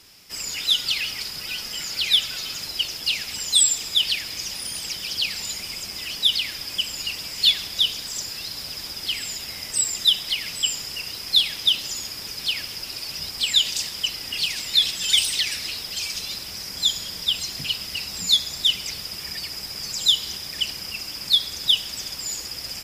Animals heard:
Black-backed Puffback, Scarlet-chested Sunbird, Southern Black-Flycatcher